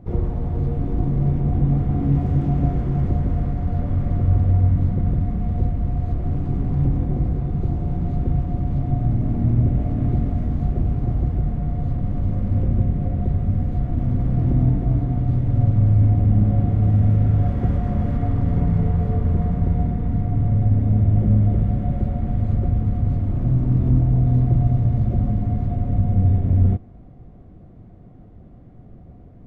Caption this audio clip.
Shadow King Temple
Sheet music based on spooky and dark tones. From these came the ambient sound installation vision.
SFX conversion Edited: Adobe + FXs + Mastered
Music
Ambiance, Ambient, Film, Cave, Shadow, Ambience, Thriller, Eerie, Temple, Scary, Soundscape, Movie, Adventure, Horror, Drone, King, Atmosphere, Cinematic, Dark, Sound, Fantasy